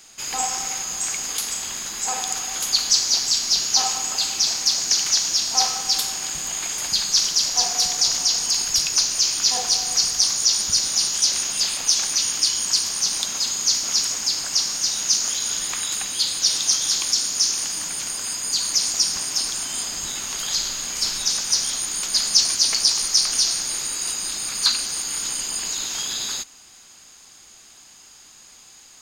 Thailand jungle morning crickets, birds echo +water drops on plants3 natural
Thailand jungle morning crickets, birds echo +water drops on plants natural
birds, field-recording, Thailand, water, drops, crickets, morning, jungle